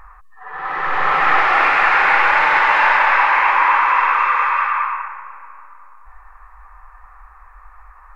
a drone produced from heavily processed recording of a human voice
processed, voice